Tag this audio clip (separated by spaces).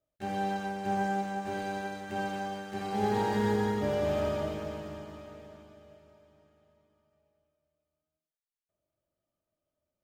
dark synth night